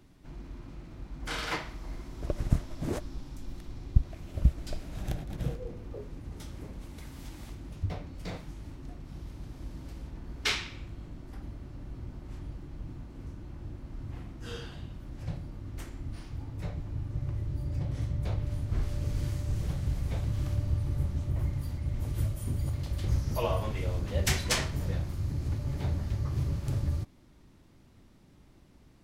inside the 'cremallera' of núria, a little train climbing the Pyrenees mountains
here with the driver and another guy talking